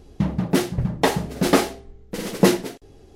second line drum beat with floor tom
A short drum beat of second line style, with snare and floor tom. Ludwig Supraphonic.
beat, drum, tom, floor, second, line, 2nd